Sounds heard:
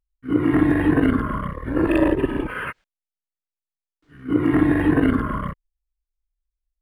wild animals, animal